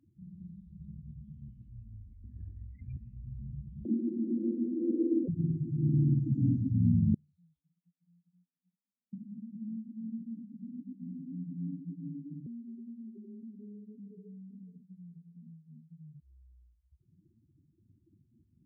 spaceport operator number one five zero
layered sounds of spacecraft coming and going, futuristic space port or something like that.
Enjoy, use anywhere. Send me a comment if you want! I'd like some feedback.
landing, taking-off, space, spacecraft, panning, soundscape, audacity